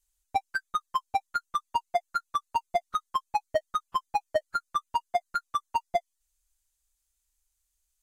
timer first half (loop)
a "different" timer noise.
kinda like on legend of Zelda, after hitting a switch you have to make it through the door before the time runs out.
atari, sega, old, sounds, game, games, console, video, nintendo